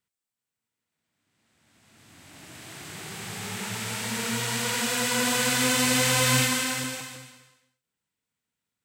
SL Uplifter 02 (v2)
uplifter piched up sound, created with Reaper, Synth1 VST, Wavosaur, Tal-Reverb3.